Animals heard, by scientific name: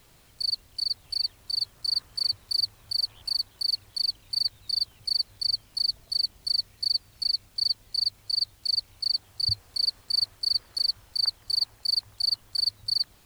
Gryllus campestris